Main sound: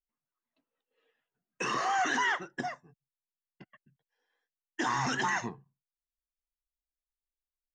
cough